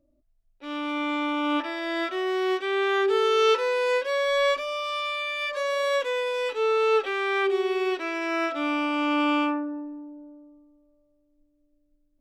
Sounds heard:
bowed string instrument, musical instrument, music